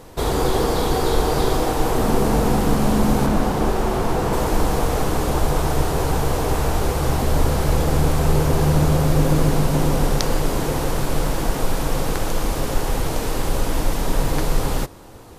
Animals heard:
Ovenbird